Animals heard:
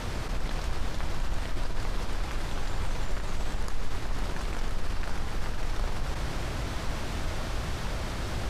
Blackburnian Warbler